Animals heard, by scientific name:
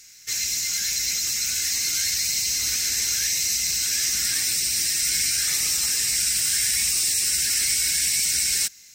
Tanna japonensis